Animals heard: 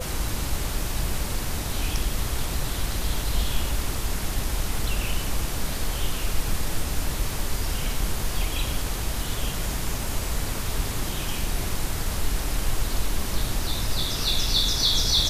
Ovenbird, Red-eyed Vireo